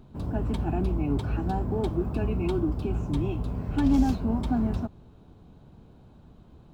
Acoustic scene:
car